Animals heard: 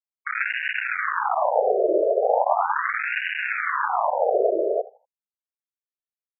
Black-throated Blue Warbler, Red-eyed Vireo, Wood Thrush